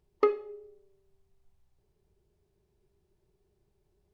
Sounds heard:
bowed string instrument, musical instrument, music